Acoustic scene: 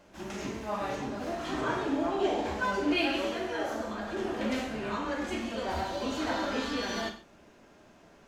crowded indoor